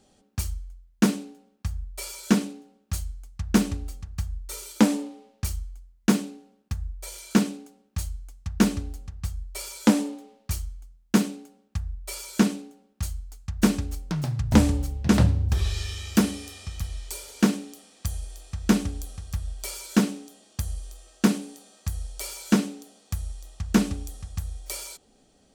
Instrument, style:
drum kit, funk